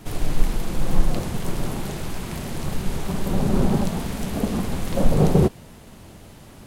Rainy City
This is actually my favorite sound yet! There was a church clock going off at the time I was recording this, but, alas, I foolishly did not have my windscreen on, and I had to edit it out. Loopable.
city, field-recording, rain